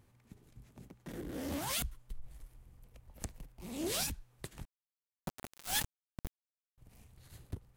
noise of the zipper
AudioTechnica AT3035, Zoom H4n
crackle, zipper, zipper-noise